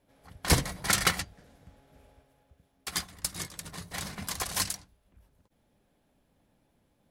Alluminium Parts Moving
Sounds of few alluminium cuts moving
Please check up my commercial portfolio.
Your visits and listens will cheer me up!
Thank you.
alluminium, box, cuts, field-recording, fields, metal, moving, parts, real